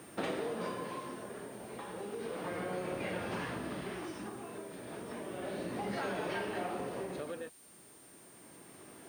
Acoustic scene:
restaurant